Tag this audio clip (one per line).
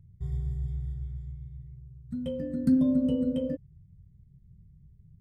key
C
morphagene
mbira
Spliced